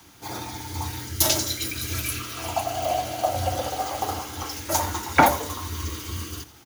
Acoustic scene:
kitchen